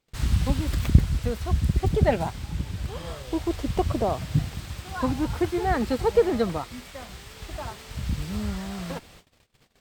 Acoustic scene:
park